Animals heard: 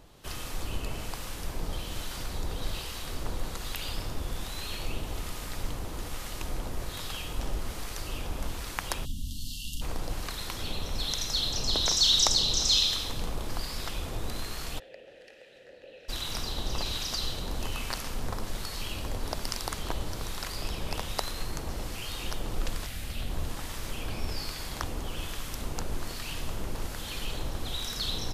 Eastern Wood pewee, Ovenbird, Red-eyed Vireo